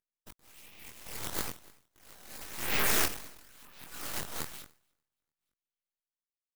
A strangling schidle.